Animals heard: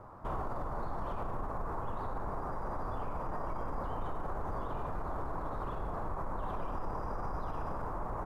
Dark-eyed Junco, Ovenbird, Red-eyed Vireo, Wood Thrush